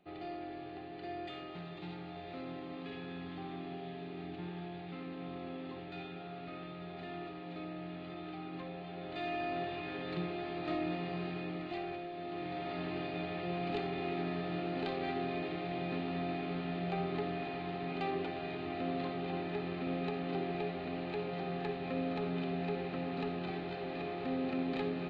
Direct recording of my Jackson SL-3 Soloist electric guitar through a Line 6 Pod X3, using its internal reverb effects. (Large Hall reverb with decay at 99%, or maybe even 100% for that endless washed out effect)